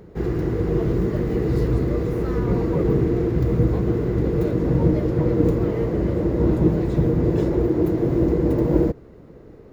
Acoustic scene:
subway